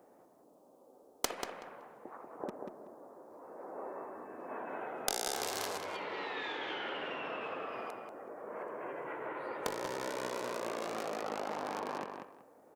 A-10 Warthog flyby and shooting.